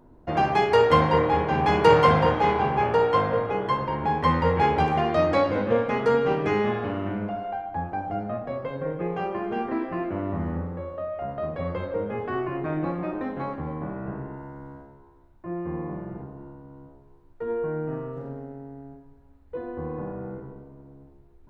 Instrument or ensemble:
solo piano